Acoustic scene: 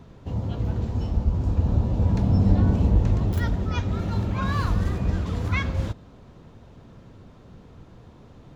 residential area